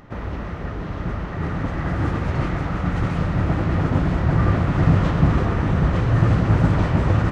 SKYLINE MS 03-01
This recording is don on the top flooor of clarion hotel in oslo. It is a ms recording with mkh 30 L and mkh 50 R.
ambient, soundscape, ambience